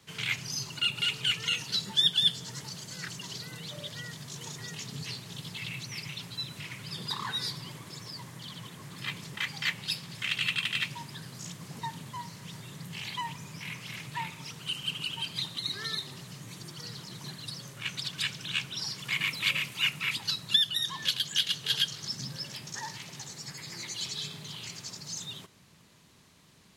20180401.marsh-016.warbler
Marsh ambiance, dominated by callings from Great Reed Warbler. Clippy XLR EM172 Matched Stereo Pair (FEL Communications Ltd) into Sound Devices Mixpre-3. Recorded near Centro de Visitantes Jose Antonio Valverde (Doñana National Park, Spain)
ambiance, birds, donana, field-recording, Great-Reed-Warbler, marshes, nature, south-spain, spring